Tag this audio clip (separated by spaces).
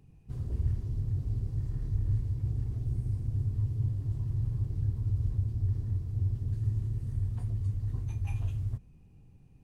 clank conductor dishes night noise passenger passenger-wagon railway rumble train travel trip wagon